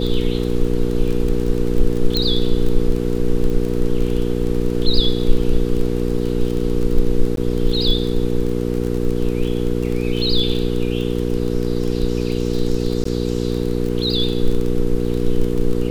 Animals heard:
Blue-headed Vireo, Ovenbird, Scarlet Tanager